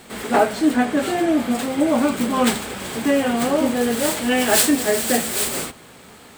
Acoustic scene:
crowded indoor